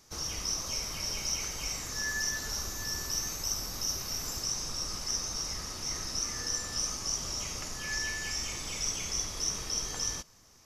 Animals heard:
Blue-gray Saltator, Cinereous Tinamou, White-winged Becard